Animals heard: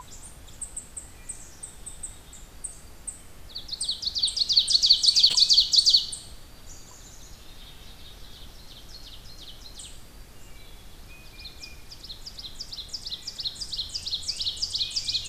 Black-capped Chickadee, Black-throated Green Warbler, Ovenbird, Tufted Titmouse, Unknown Mammal, Wood Thrush